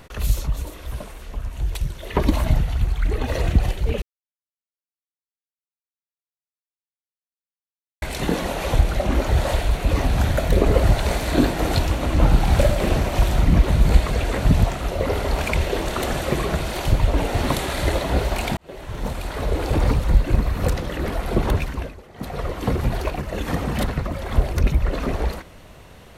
Paddle bridge
paddling under Pontoon bridge, Ireland